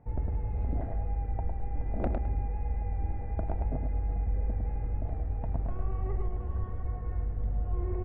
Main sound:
mosquito